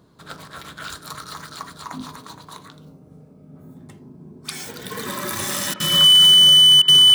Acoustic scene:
restroom